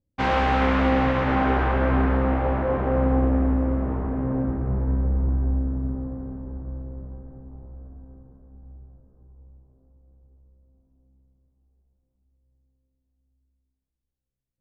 Cinematic Monster Drone in C
Heavily distorted monster drone in C, using a double bass and viola heavily processed in Cubase.